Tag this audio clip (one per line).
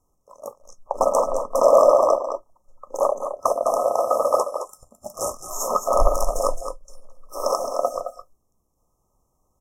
aip09
food
ice
straw
water